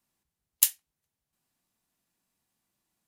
Gun trigger pull 5
Pulling the trigger on a revolver (dry fire). recorded with a Roland R-05
dry, fire, gun, pull, revolver, trigger